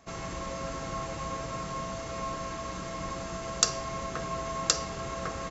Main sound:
valve